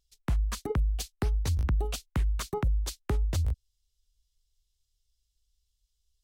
drum sequence kick chh and low tom
A basic drumsynth sequence with kick, close hihat and low tom...